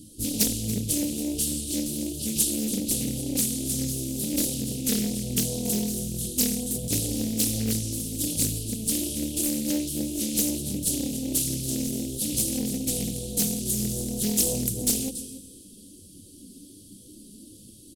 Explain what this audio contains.
A catchy melody played on piano accompanied by guitar, organ and bells.
catchy, et-stykke-med-bart, happy, instrumental, music, piano